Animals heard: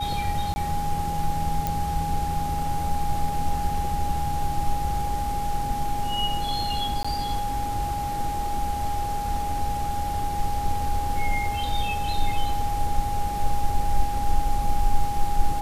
Hermit Thrush